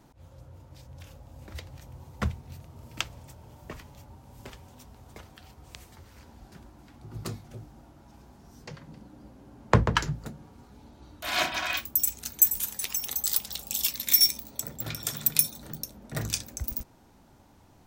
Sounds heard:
door open close, footsteps, keychain